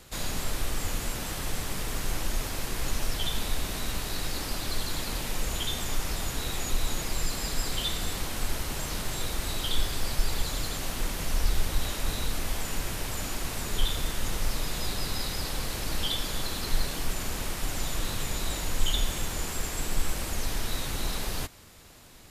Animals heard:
Golden-crowned Kinglet, Mountain Chickadee, Western Tanager, Yellow-rumped Warbler